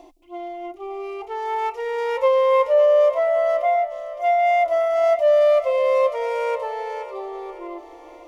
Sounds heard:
wind instrument and woodwind instrument, musical instrument, music